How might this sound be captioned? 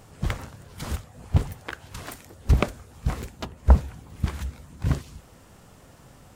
FOLEY Footsteps Carpet 001
I recorded myself walking around the outer waiting area at my office. There are some very nice floorboard squeaks in here. Unfortunately, the environment isn't as quiet as I'd like; you can discern some traffic noise coming from outside the office building.
Recorded with: Sanken CS-1e, Fostex FR2Le
floorboard, footstep, squeak, creak, Carpet, shoes, rug, steps, walking, boots, foley